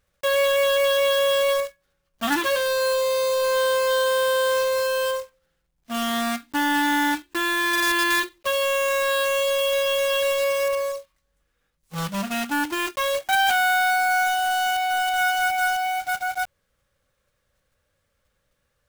ORTF Clarinet#01
ORTF stereo microphone positioning of clarinet.
clarinet, jazz, microphone, ortf, stereo